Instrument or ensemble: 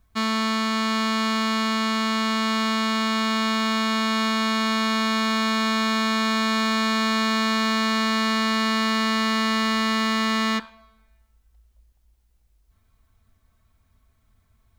accordion